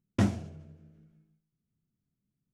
a percussion sample from a recording session using Will Vinton's studio drum set.